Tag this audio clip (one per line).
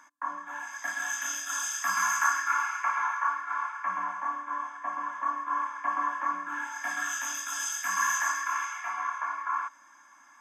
drums-beat
drums
fx
drums-loop
texture
psychedelic
vcoder
ambient